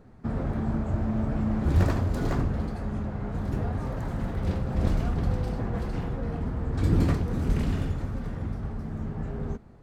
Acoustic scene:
bus